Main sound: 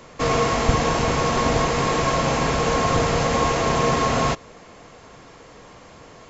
fan